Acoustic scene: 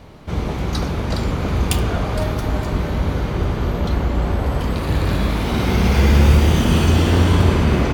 residential area